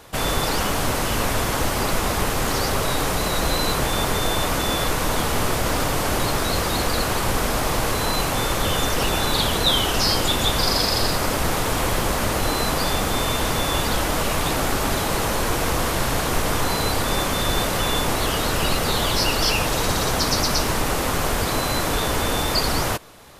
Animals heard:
Fox Sparrow, Mountain Chickadee, Western Tanager